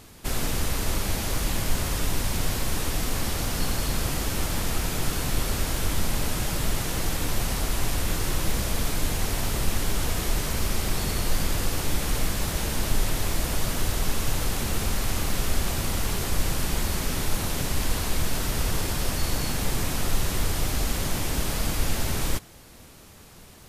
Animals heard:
Black-throated Green Warbler